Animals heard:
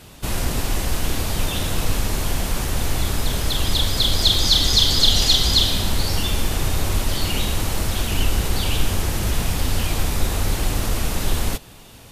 Ovenbird, Red-eyed Vireo